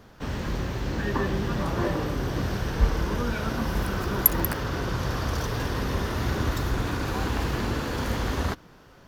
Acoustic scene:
residential area